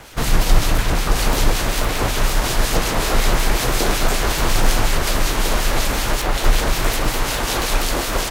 Rain thunder garden
Summer storm, with rain, hail and thunder. Recorded with a Soundfield ST250 a 90º Fig 8 (Blumlein) microphone and Sound Devices 722 recorder
blumlein, ST250, thunder, summer, rain, garden, Soundfield, ambisonic, august, hail